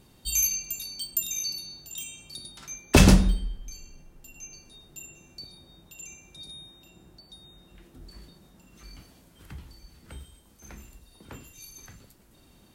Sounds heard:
bell ringing, door open close, footsteps